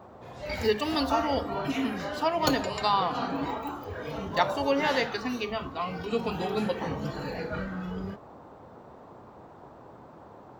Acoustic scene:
crowded indoor